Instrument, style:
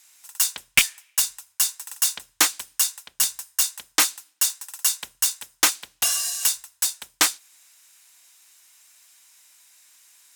drum kit, hiphop